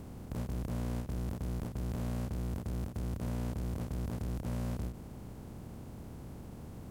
a basic low glitch rhythm/melody from a circuit bent tape recorder
bent, circuitbending, glitch, electricity, noise, electronic, power, lofi, bass, hum